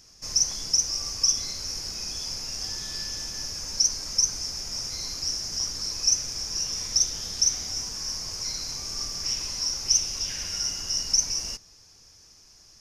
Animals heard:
Dusky-capped Greenlet, Hauxwell's Thrush, Screaming Piha, Thrush-like Wren